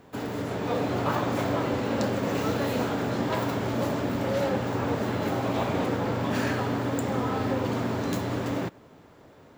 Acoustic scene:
subway station